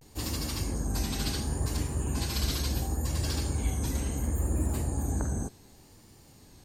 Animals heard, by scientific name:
Gymnotympana varicolor